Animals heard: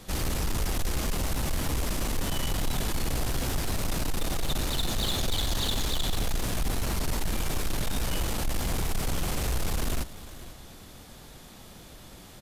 Eastern Wood pewee, Hermit Thrush, Ovenbird